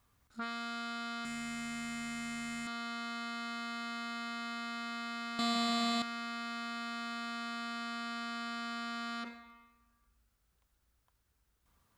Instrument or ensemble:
accordion